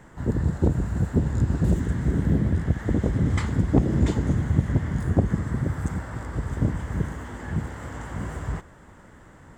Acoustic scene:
street